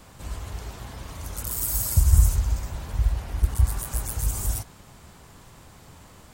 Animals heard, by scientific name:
Chorthippus dorsatus